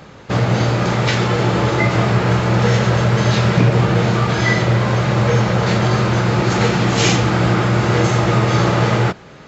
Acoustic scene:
elevator